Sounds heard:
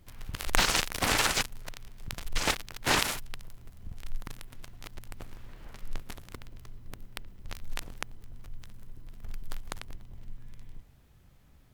crackle